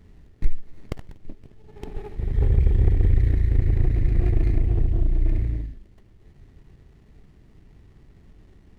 Beast squelch, than snarl.